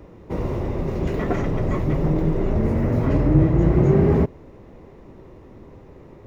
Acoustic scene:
bus